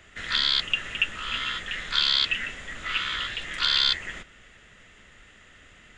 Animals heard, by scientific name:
Boana bischoffi, Scinax perereca, Sphaenorhynchus surdus